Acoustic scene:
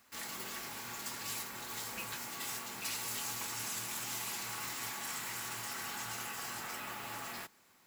restroom